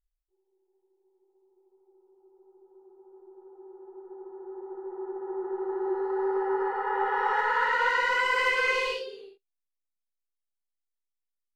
This was the sound of sombody yelling after I reversed it and added reverb to it and reversed it again. Made with Audacity.